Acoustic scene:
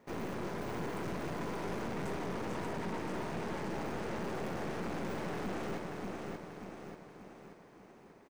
subway station